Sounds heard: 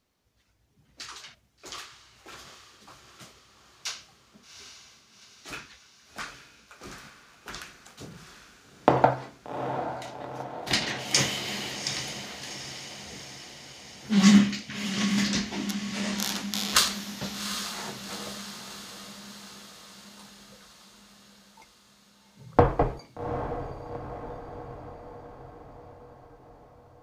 cutlery dishes, footsteps, light switch